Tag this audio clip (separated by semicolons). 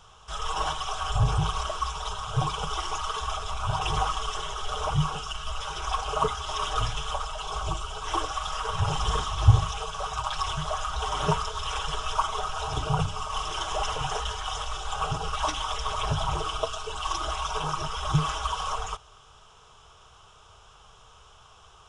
pipe; sound-effect; water-tank; movie-sound; ambient; water; field-recording; water-spring